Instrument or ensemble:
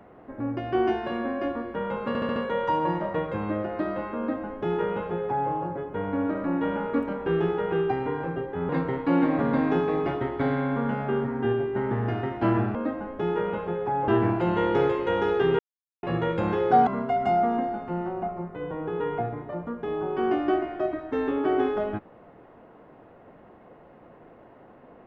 solo piano